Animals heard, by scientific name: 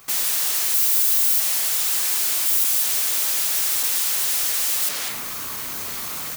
Acrometopa macropoda